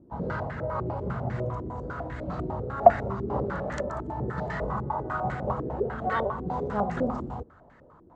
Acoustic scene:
restaurant